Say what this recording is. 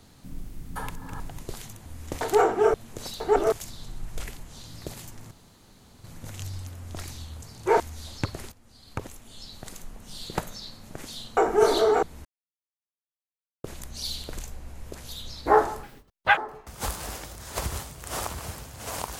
Soundwalk Soundscape
dog, field, recording, scape, sound, walk